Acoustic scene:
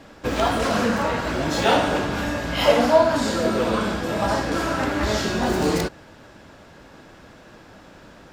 cafe